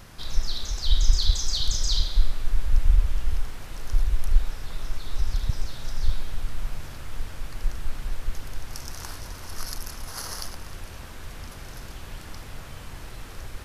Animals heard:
Ovenbird